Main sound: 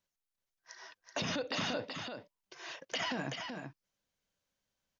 cough